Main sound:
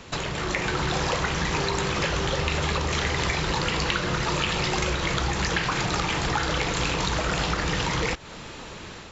pump